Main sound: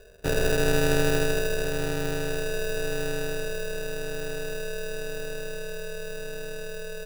guitar